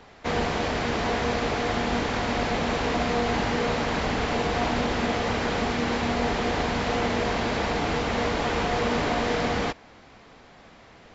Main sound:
fan